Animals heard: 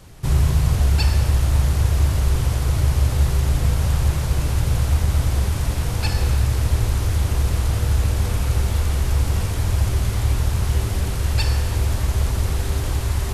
Cooper's Hawk